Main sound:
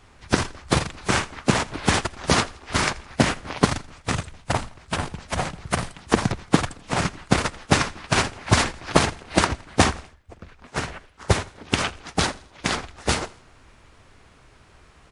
footsteps